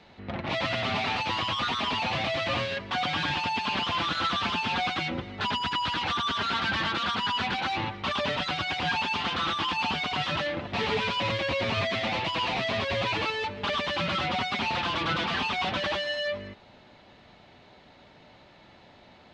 Harmonics Electric Guitar
This is used by System of a Down's co-leader Daron Malakian in the song Suite Pee. Making the harmonics sound on the guitar, just putting the finger close to the strings.
Guitar, Harmonics